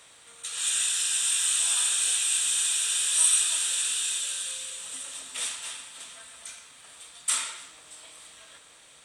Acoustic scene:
cafe